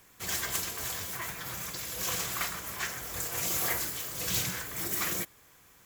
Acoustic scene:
kitchen